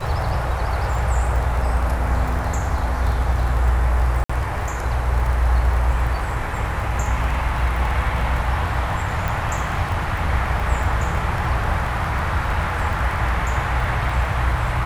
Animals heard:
Common Yellowthroat, Northern Cardinal, Ovenbird, Song Sparrow, unidentified bird